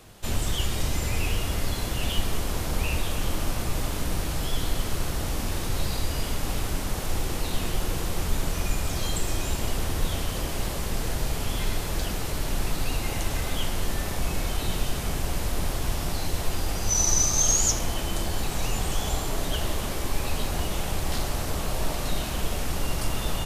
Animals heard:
Barred Owl, Blackburnian Warbler, Blue-headed Vireo, Hermit Thrush, Scarlet Tanager